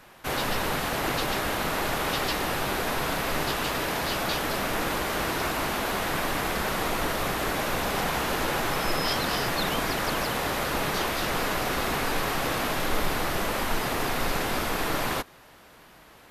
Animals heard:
American Pipit, White-crowned Sparrow